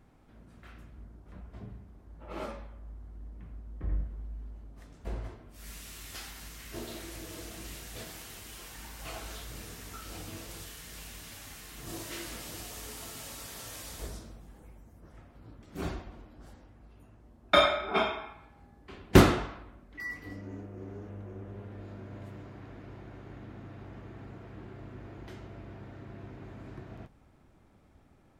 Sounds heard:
cutlery dishes, footsteps, microwave, running water, wardrobe drawer open close